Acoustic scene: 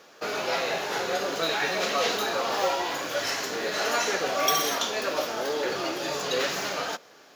crowded indoor